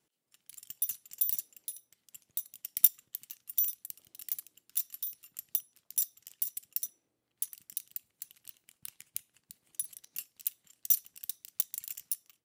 Metal BeltBuckle Jingle 001
Foley effect for a small metal belt being jingled.
belt, clink, jangle, metal